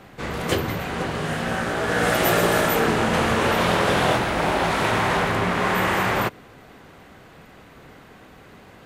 SonicSnaps-IDES-FR-street
The street in front of IDES.
A motorbike and an open top bus full of tourists passed by.
Paris, street, FranceIDES